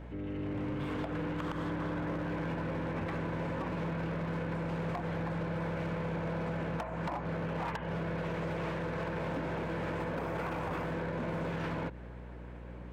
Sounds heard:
cutlery dishes, microwave, wardrobe drawer open close